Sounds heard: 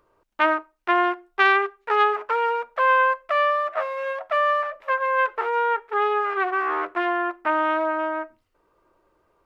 trumpet, brass instrument, musical instrument, music